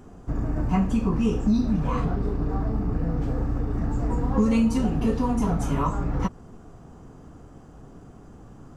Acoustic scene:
bus